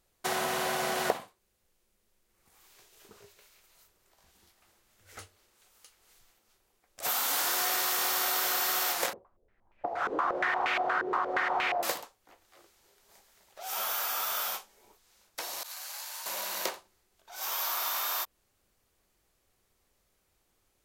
electric screwdriver ST
electric screwdriver various speeds
screwdriver, robotic, mechanical, machine, drill, machinery, tools, robot